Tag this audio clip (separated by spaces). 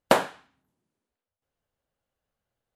bag impact shot burst bang plastic explode